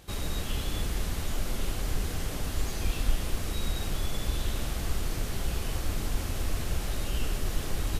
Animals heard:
Black-capped Chickadee, Downy Woodpecker